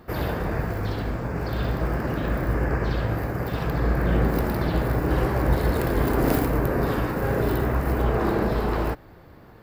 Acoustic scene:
residential area